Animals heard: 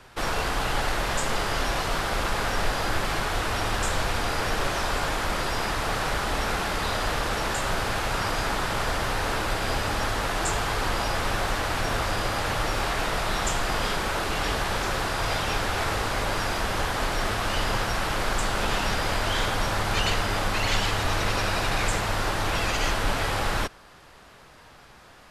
Crimson-fronted Parakeet, Rufous-capped Warbler